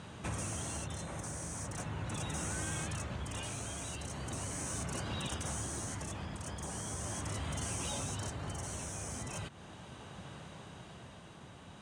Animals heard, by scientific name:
Atrapsalta corticina